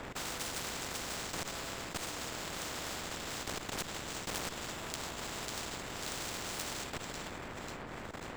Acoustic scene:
subway station